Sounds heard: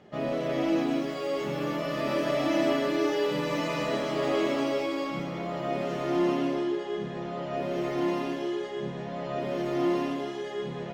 musical instrument, music